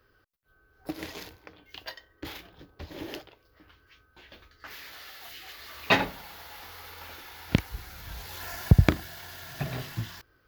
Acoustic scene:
kitchen